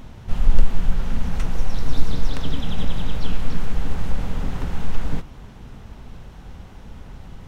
Recorded with Sony PCM-D50 in June 2014 on the cableway in the Carpathians, Ukraine.
birds, nature, ropeway, summer, PCM-D50, water, field-recording, sony